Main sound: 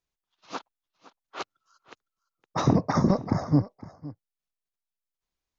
cough